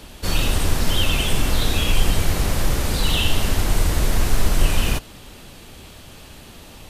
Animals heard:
Red-eyed Vireo